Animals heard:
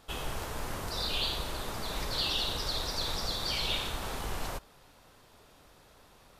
Ovenbird, Red-eyed Vireo